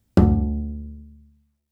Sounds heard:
bowed string instrument, musical instrument, music